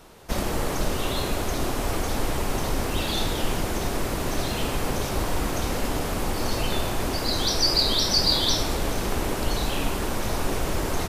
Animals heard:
Common Yellowthroat, Least Flycatcher, Red-eyed Vireo